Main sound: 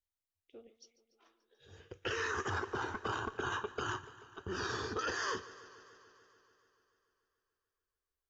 cough